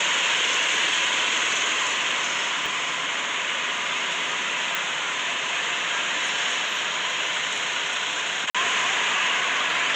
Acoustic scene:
street